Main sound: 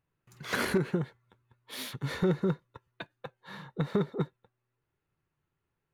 laughter